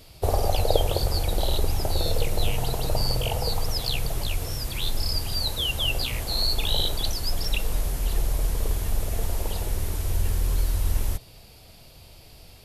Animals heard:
Eurasian Skylark, Hawaii Amakihi, House Finch